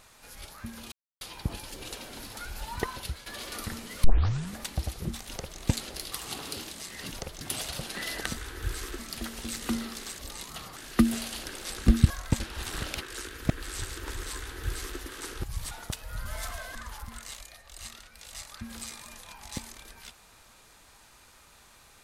TCR postcard sixtine,maelle
France, Pac, Sonicpostcards